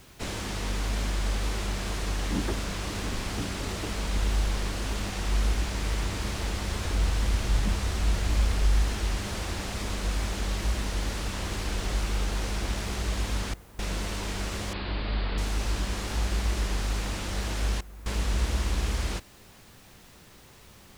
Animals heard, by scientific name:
Stenobothrus stigmaticus